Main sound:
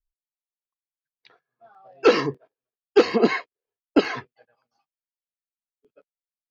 cough